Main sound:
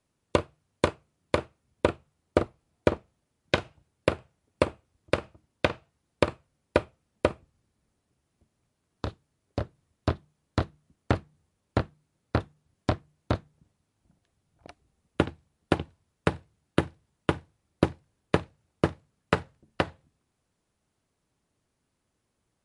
hammer